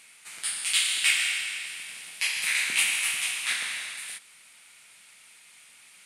CR ExplodingAnts
The sound of exploding ants, as if being fried by a child's magnifying glass.
ant, cartoon, explosion, glass, insect, magnifying, pop, sizzle